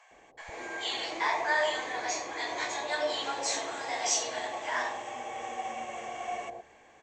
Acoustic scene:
subway